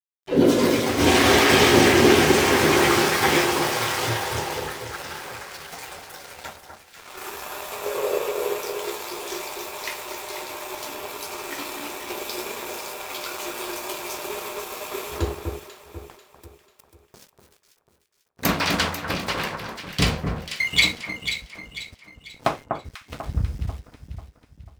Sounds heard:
door open close, footsteps, running water, toilet flushing